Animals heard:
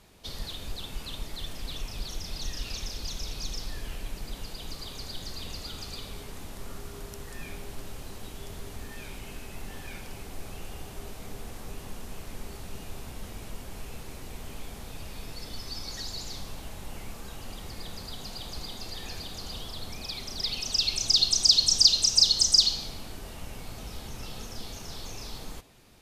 American Robin, Black-and-white Warbler, Blue Jay, Chestnut-sided Warbler, Ovenbird, Rose-breasted Grosbeak, Scarlet Tanager